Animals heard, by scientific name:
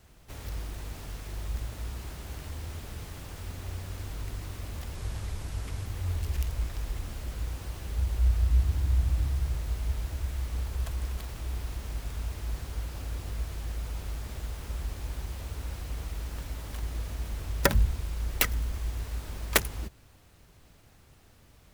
Euthystira brachyptera